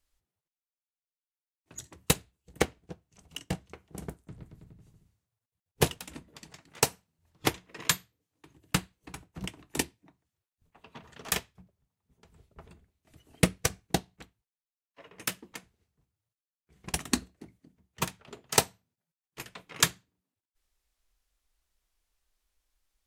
Opening Antique Trunk - More Latches
An attempt to fill a request for the sound of rummaging through a wooden chest (trunk) filled with wooden toys...this features various latch/locks being used for opening/closing.
Gear: Zoom H6, XYH-6 X/Y capsule (120 degree stereo image), Rycote Windjammer, mounted on a tripod, late 1800s wooden trunk.
antique, latches, ADPP, chest, lock, tight, close, mic, objects, treasure, foley, latch, locks, wood, wooden, trunk